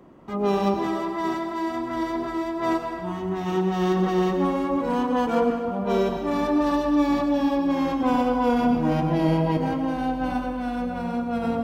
crazy accordion
crazy, accordion